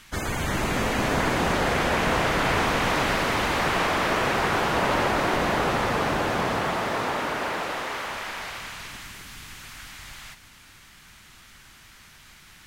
filt-noise01 juppitersea84
space sea effect made in puredata filtering a white noise source
sample, filter, sea, puredata, noise, bandpass